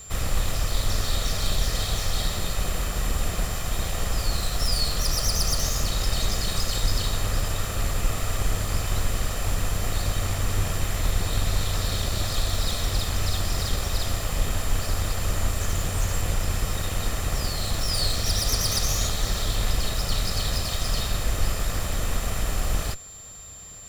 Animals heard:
Black-throated Blue Warbler, Blackburnian Warbler, Ovenbird, Red-eyed Vireo